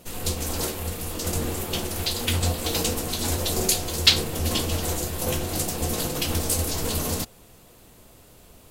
Shower in small bathroom recorded from doorway 5 feet away with shower curtain closed into a metal bathtub using a Sterling Audio ST51 condenser mic. Hand used to vary water flow to simulate actual bathing.
ambient, bathing, bathroom, plumbing, shower, water